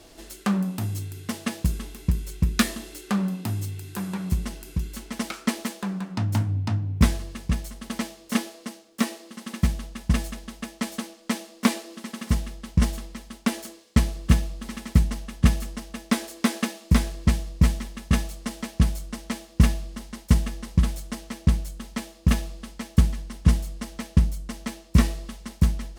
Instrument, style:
drum kit, rock